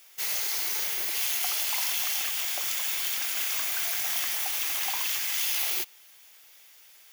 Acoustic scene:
restroom